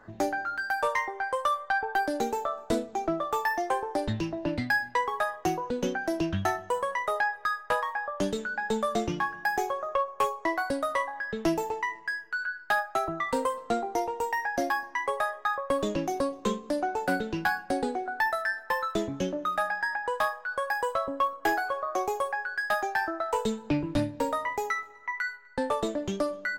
A guitar recorded and altered in Ableton.